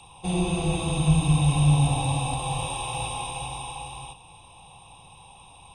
noise ghostly 2
horror, noise, ghostly